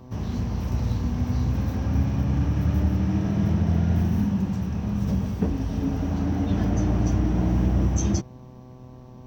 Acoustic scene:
bus